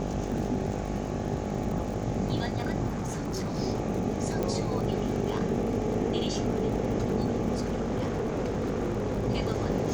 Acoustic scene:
subway